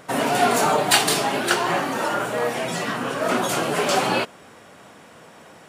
crowd restaurant ambience